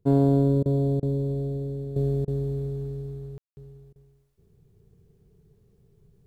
Sampling of my electro acoustic guitar Sherwood SH887 three octaves and five velocity levels
acoustic, guitar, multisample